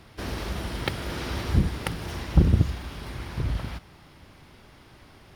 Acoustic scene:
residential area